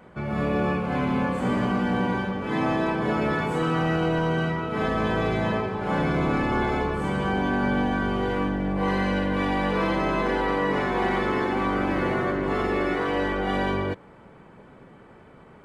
organ tutti
tryumfy króla niebieskiego
church, forte, fortissimo, organ, orgel, tutti